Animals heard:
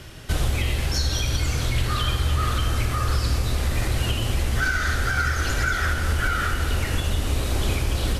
American Crow, Gray Catbird